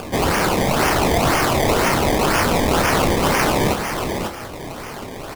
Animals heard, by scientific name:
Poecilimon ebneri